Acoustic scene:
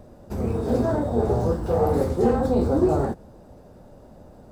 crowded indoor